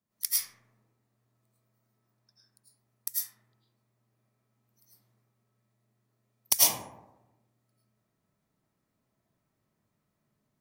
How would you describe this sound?
Switch Knife Flick and Put Away
Used Audacity to record. I flicked a switch knife in front of my computer and put the blade back in it's holder several times.